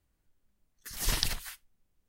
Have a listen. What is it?
Page Turn - 27
Turning a page of a book
book, books, flick, flip, flipping, library, newspaper, page, pages, paper, read, reading, swoosh, turn, turning, whoosh, woosh